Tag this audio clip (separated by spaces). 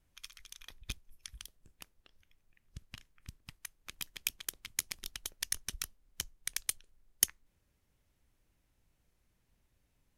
closing picking opening key pick picks unlocking lock close open unlock padlock gate security keys locking door